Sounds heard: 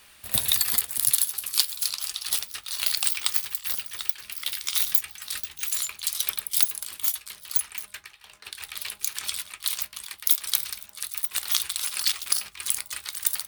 keyboard typing, keychain, phone ringing